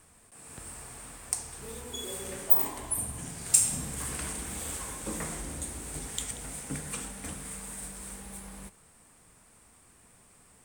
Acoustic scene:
elevator